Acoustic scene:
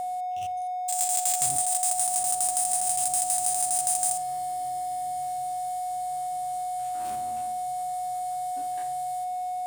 kitchen